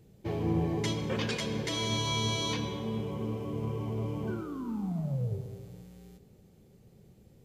midian gates
i made this on my old keyboard. i have a Wave file that's wrongly labeled as this one.
relaxing, weird, lsd